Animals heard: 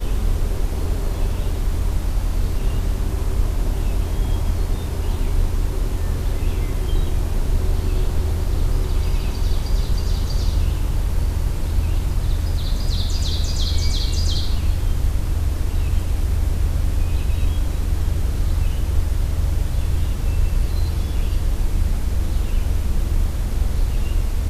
Hermit Thrush, Ovenbird, Red-eyed Vireo